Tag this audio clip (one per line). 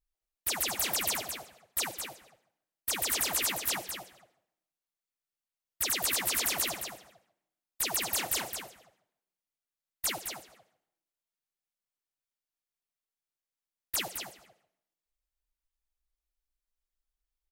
laser
sci-fi
space